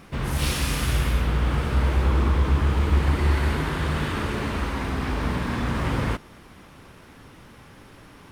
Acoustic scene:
street